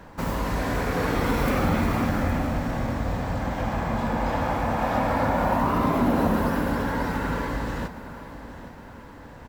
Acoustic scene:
street